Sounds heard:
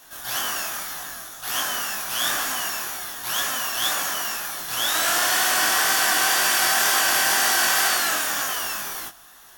drill, power tool, tools